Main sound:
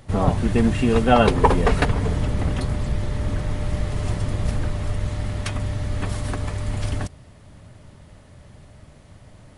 speech